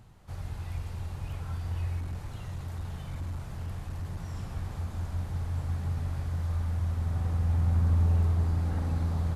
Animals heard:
American Robin